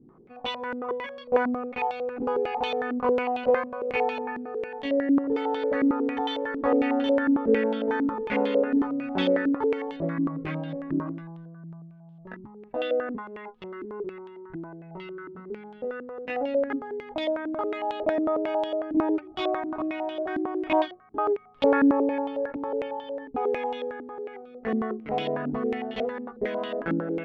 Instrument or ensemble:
acoustic guitar